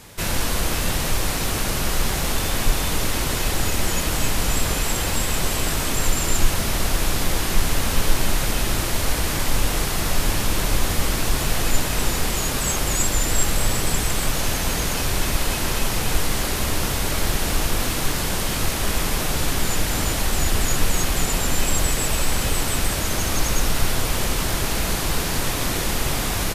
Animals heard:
Golden-crowned Kinglet, Mountain Chickadee, Red-breasted Nuthatch